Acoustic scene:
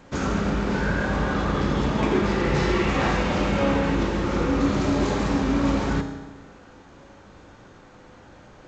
crowded indoor